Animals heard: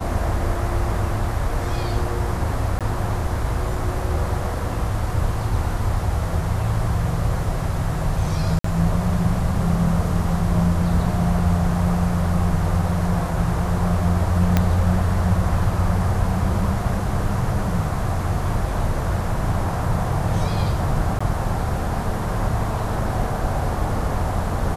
Gray Catbird